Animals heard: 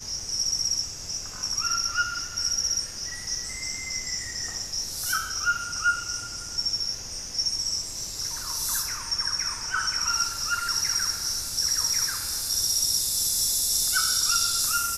Black-faced Antthrush, Thrush-like Wren, White-throated Toucan, unidentified bird